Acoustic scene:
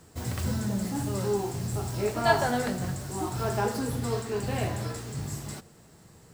cafe